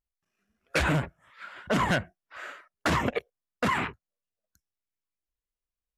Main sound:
cough